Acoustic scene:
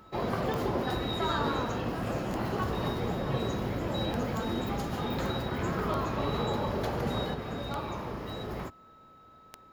subway station